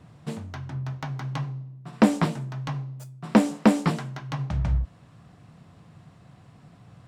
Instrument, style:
drum kit, neworleans